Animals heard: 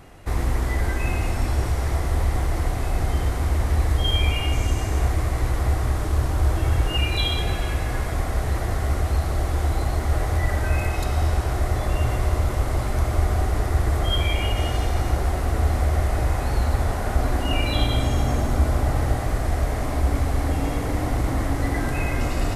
Wood Thrush